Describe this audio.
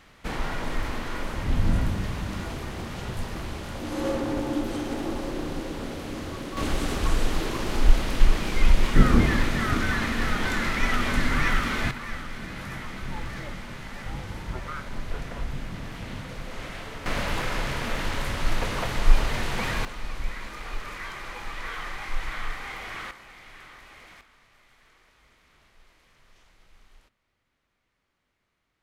Dark background ambience
Background ambience made in Cubase combining a lot of different processed recordings.